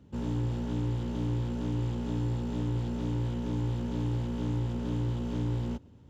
fridge demon pulsating compressor click on with false starts close +roomtone with low-level fridge
click, close, compressor, demon, false, fridge, pulsating, room, starts, tone